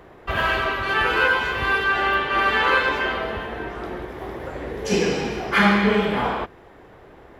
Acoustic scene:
subway station